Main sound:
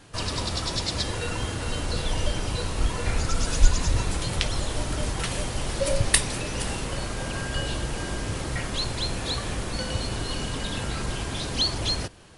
sheep or goat bleat